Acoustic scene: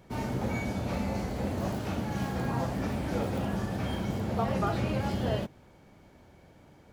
crowded indoor